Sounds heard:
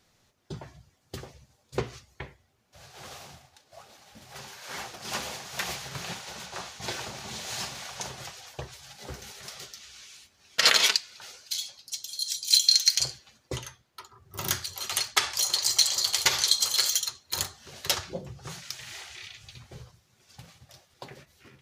door open close, footsteps, keychain